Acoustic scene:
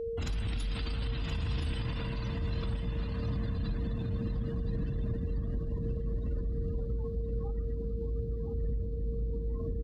residential area